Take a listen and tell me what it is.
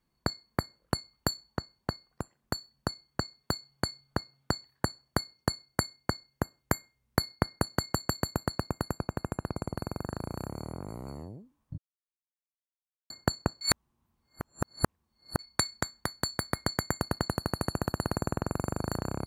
another bottle rec
percussivesounds, experimenting, bottles